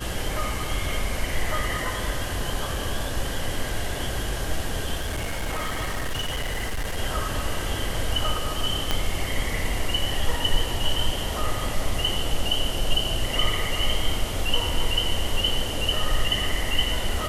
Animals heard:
Canada Goose